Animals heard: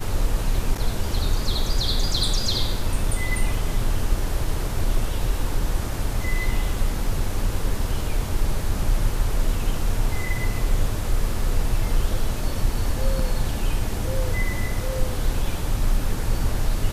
Blue Jay, Mourning Dove, Ovenbird, Red-eyed Vireo